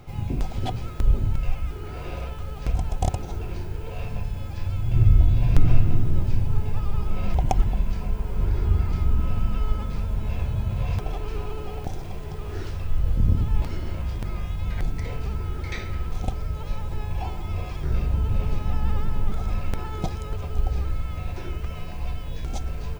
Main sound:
mosquito